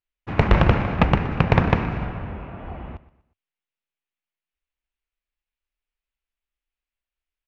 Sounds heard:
fireworks, explosion